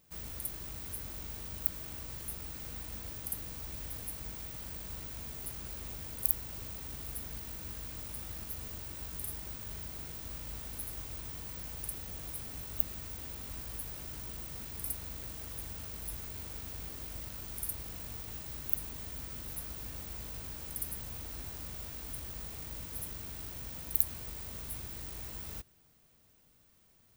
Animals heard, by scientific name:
Parasteropleurus martorellii